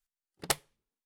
Closing a pelicans latch: closeup, single sound